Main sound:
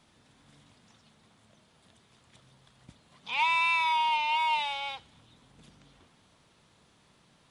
sheep or goat bleat